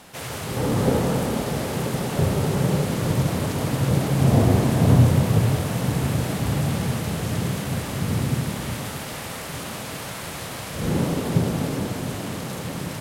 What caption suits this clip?
I found this awesome natural delay effect when i edited my records. If you pay attention, you'll notice the reflection of the lighting what caused the walls of the street.
ZoomH2N _ XY side
Name me if You use it:
Tamás Bohács